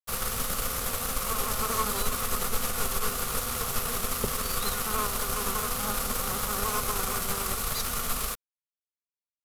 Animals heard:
Hawaii Amakihi